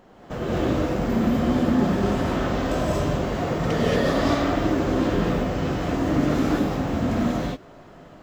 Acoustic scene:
crowded indoor